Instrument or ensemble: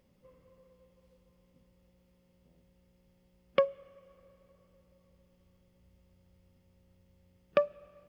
electric guitar